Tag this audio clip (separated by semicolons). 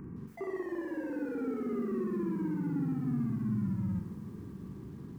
faster; score; bleep; high; computer; high-score; beep; descending; bloop